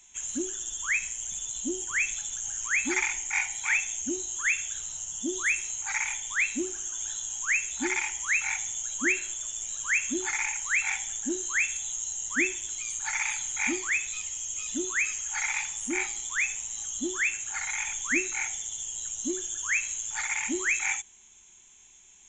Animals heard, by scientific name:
Boana raniceps, Leptodactylus fuscus, Leptodactylus labyrinthicus